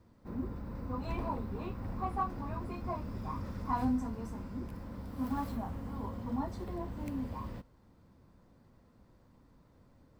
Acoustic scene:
bus